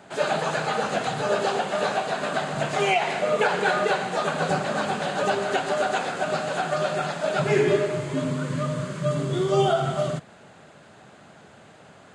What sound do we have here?
This is the result: Equalized, spatially widened, and noise floor'd.